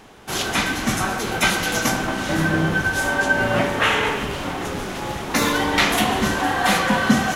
0403201221 entrata-passaggio-uscita da un grande magazziono
20 mar 2004 12:21 - One minute walk in a department store:
00:00 street (via calzaioli - large pedestrian street in the centre of Florence, Italy)
00:10 music from the loudspeaker at the entrance of the department store
00:22 go to the department store - different music inside
voices of persons
01:02 fan coil
02:00 child voice - go towards entrance
02:02 again entrance music
02:15 the door - outside in the street.
child, department, department-store, door, field-recording, firenze, florence, loudspeaker-music, persons, store, voice, voices